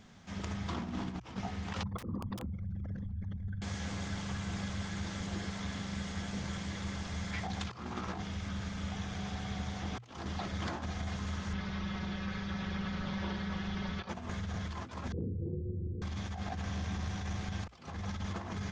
Sound of VHS tape being rewinded/fowarded and ejected from device.